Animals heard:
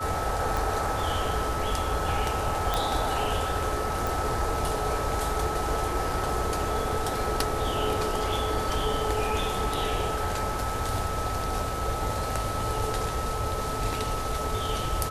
Scarlet Tanager